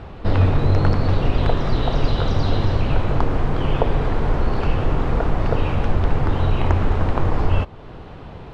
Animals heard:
Eastern Wood pewee, Ovenbird, Red-eyed Vireo